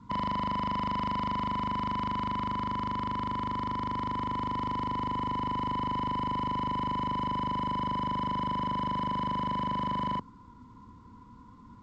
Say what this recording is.
This signal was not from Space. No, it came from our planet and seemed to be directed by a extremely powerful transmitter. It seemed as the beam was directed at the Cyclades.The sender position was somewhere on the Yucatan peninsula, but the exact place was never found.